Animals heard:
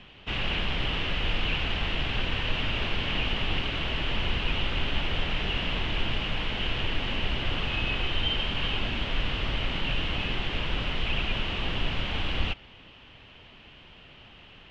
Hermit Thrush